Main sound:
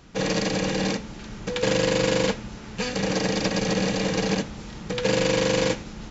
slide rail